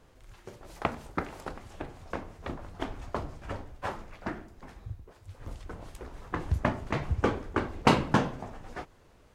Steps stone 2(running)
Running on a stone surface.